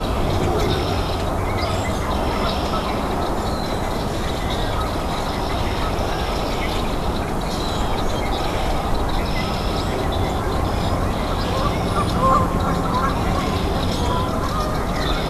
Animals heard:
Canada Goose, Red-winged Blackbird, unidentified bird